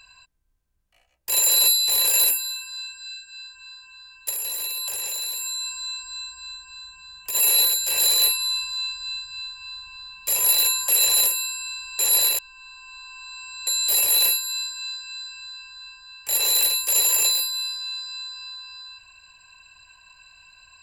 1ft dry 8 rings
60s, 70s, 746, 80s, analogue, GPO, Landline, office, phone, post, retro, telephone